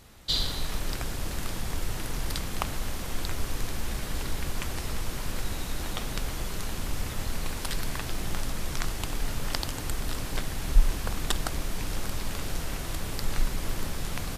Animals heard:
Ovenbird